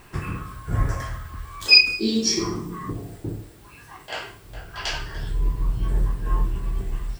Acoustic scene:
elevator